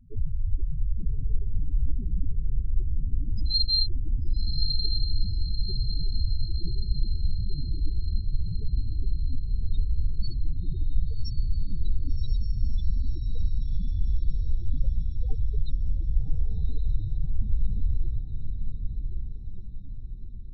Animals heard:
Black-throated Green Warbler, Ovenbird, Winter Wren